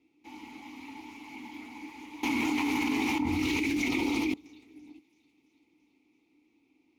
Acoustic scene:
kitchen